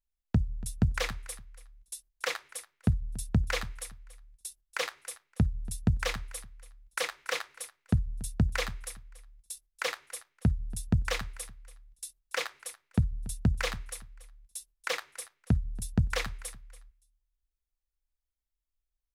Hip Hop Drum Loop 05
Great for Hip Hop music producers.